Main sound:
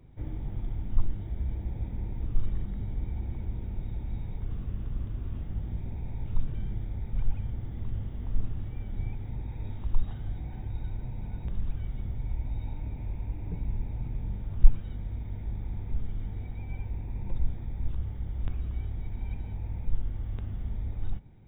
mosquito